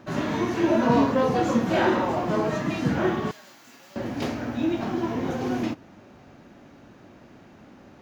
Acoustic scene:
crowded indoor